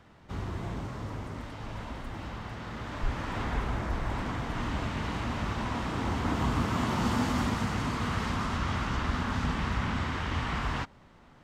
Street Traffic
Ambient noise from the side of the road
passing-cars, field-recording, street